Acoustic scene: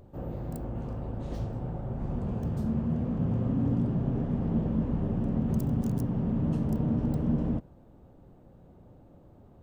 bus